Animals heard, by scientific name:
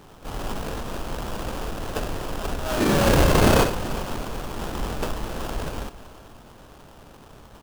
Leptodactylus podicipinus, Physalaemus albonotatus